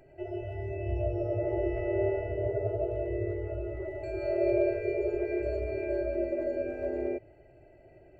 Celestial Journey
Alien, Ambient, Audio, Background, celestial, cinematic, Effect, Electronic, movie, Noise, project, Sci-Fi, Sound, space, Spooky, Strange, Synth, track, Weird